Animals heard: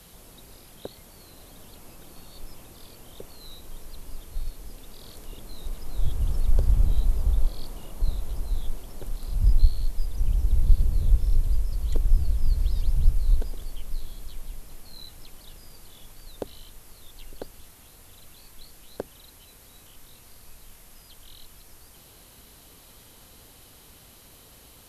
Eurasian Skylark